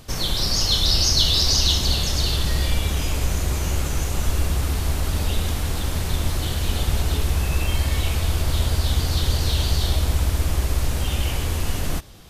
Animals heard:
Black-and-white Warbler, Common Yellowthroat, Ovenbird, Red-eyed Vireo, Wood Thrush